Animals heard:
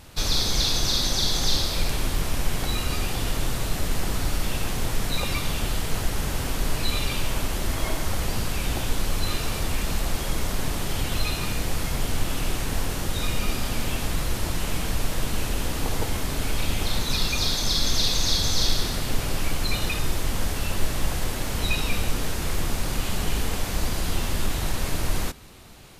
Blue Jay, Ovenbird